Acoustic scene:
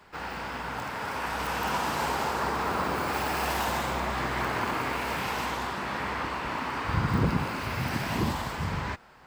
street